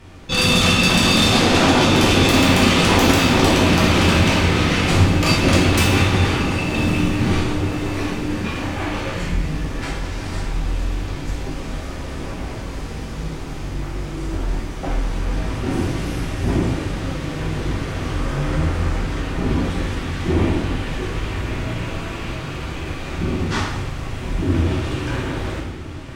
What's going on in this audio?
This is a ferry crossing a river in Germany.